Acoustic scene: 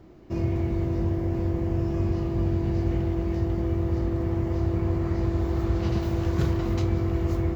bus